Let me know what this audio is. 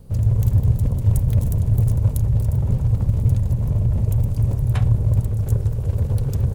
foley,fireplace,burning,crackling,wood,flame,expanding,heated,metal,tension 01 M10
Sound of a heated metal fireplace making expansion torsion sounds. Subtle metal hit sound.